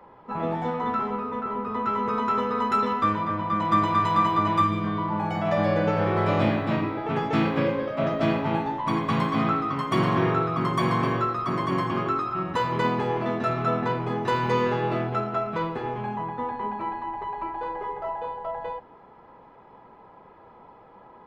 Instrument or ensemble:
solo piano